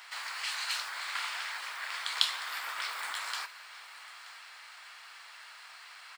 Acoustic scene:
residential area